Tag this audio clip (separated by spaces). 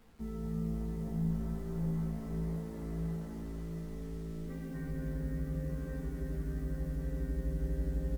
ambient atmo space